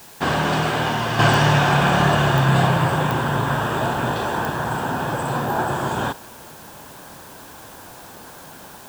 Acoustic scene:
residential area